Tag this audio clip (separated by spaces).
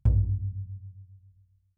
drum raw drum-sample drumhit sample simple perc percussion hit deep world low oneshot frame-drum recording